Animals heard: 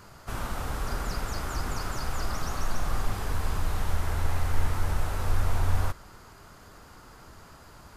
Black-throated Green Warbler, Nashville Warbler